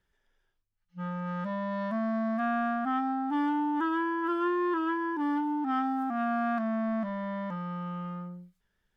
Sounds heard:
wind instrument and woodwind instrument, musical instrument, music